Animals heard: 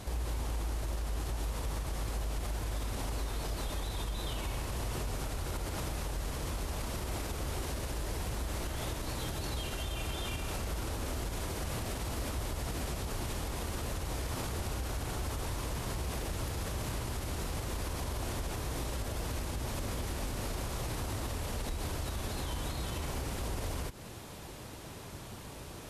Veery